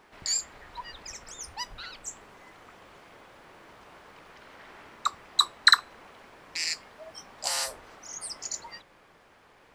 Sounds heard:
bird vocalization and bird call and bird song, bird, wild animals, animal